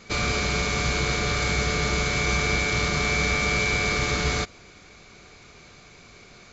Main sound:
pump